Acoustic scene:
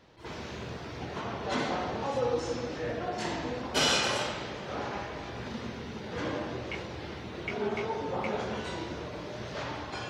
restaurant